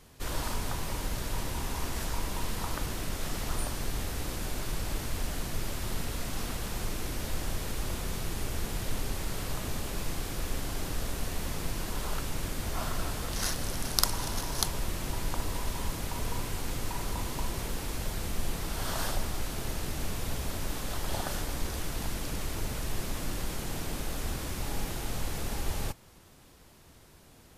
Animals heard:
Yellow-bellied Sapsucker